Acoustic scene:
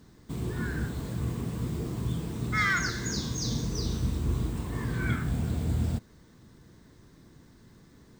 park